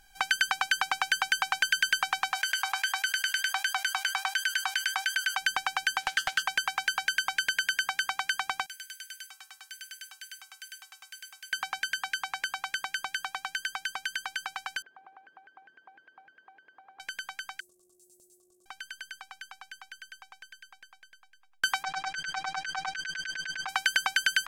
Acid NordLead 3
3, nordlead